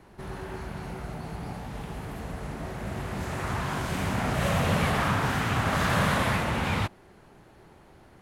Sound of highway, with cars and trucks passing. For your information, it is on the rest area of Lançon de Provence, on highway A7 in South of France. Sound recorded with a ZOOM H4N Pro and a Rycote Mini Wind Screen.
Son d'autoroute, avec des camions et des voitures. Pour votre information, il s'agit de la circulation sur l'autoroute A7, enregistré depuis l'aire de Lançon de Provence, dans le sud de la France. Son enregistré avec un ZOOM H4N Pro et une bonnette Rycote Mini Wind Screen.